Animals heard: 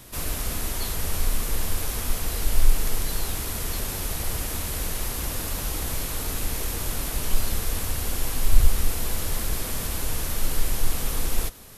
Hawaii Amakihi